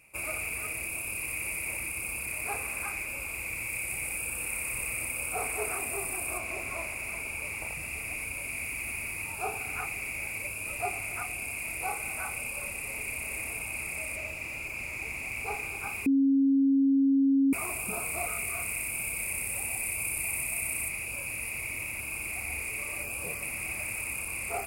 Regular silent night at my village in August. A lot of crickets, and far dog's barks.